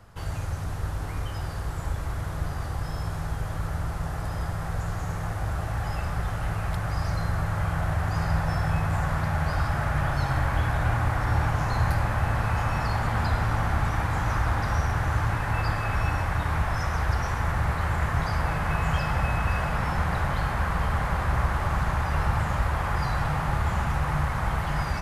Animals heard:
Tufted Titmouse, unidentified bird